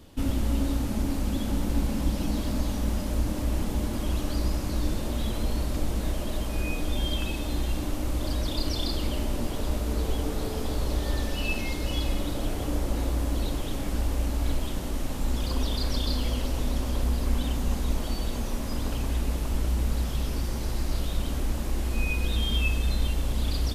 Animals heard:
Eastern Wood pewee, Hermit Thrush, Mourning Warbler, Ovenbird, Red-eyed Vireo